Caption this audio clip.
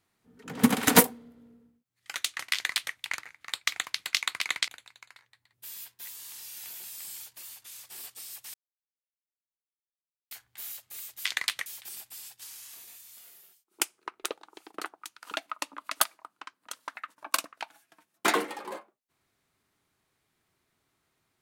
Mgreel - crank spray paint alum can reel to reel shower door winding clock mgreel
Another collection of carefully recorded sounds for the Morphagene.
1. Crank
2. Spray Paint
3. Alumunium Can
4. Reel ro Reel(rewinding)
5. Shower(interior recording)
5. Squeaky Metal Door in an empty room
6. Winding up an old clock
aerosol, aluminum, bathroom, can, clock, crank, door, mgreel, Morphagene, paint, reel, shower, spray, spraycan, squeaky, water, winding